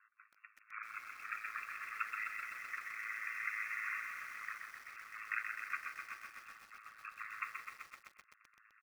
Sound of a videocassette loaded in a videorecorder.
Recorded with the Fostex FR2-LE and the Rode NTG-3.